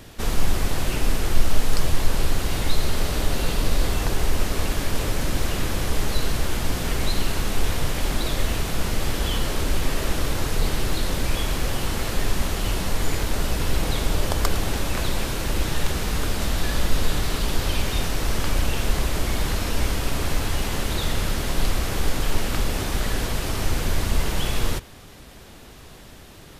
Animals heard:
Ovenbird, Red-eyed Vireo